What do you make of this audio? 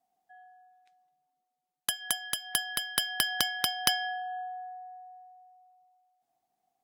wine glass spoon wooden stick
Sounds of a wine glass being hit with a steel spoon and wooden stick, single hits and repetitive fast hits for imitating a bell of sorts. Going into nice overtones in the second part. CAUTION: may get noisy and ear-piercing ;)
I recorded this for my own sound design purposes (game SFX) and thought I would share it with anyone who may find it useful - if you do, please help yourself and enjoy!